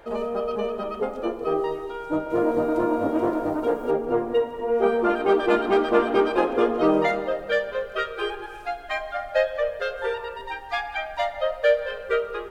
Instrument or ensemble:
wind octet